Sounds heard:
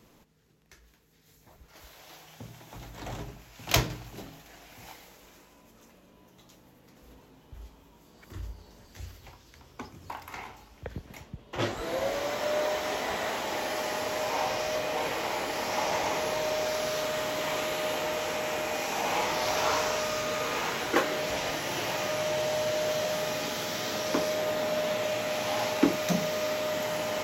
footsteps, vacuum cleaner, window open close